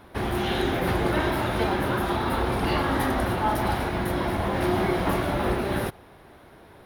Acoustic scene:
crowded indoor